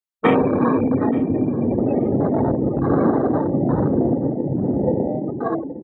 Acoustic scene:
subway station